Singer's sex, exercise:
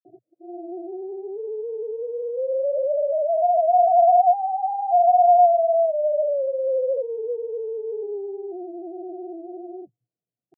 female, scales